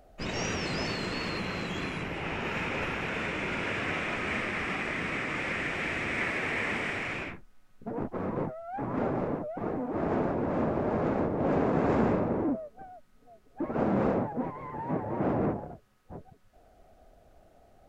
Yeah, I stuck a cheap microphone up my nose, what of it?
nose, breathing